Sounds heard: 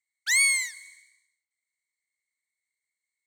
animal